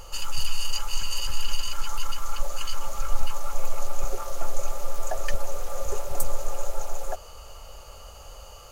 Appliances - Fridge - Portable
Portable fridge hum, turn off, hiss.
appliance, kitchen, cooler, hiss, fridge, refrigerator, hum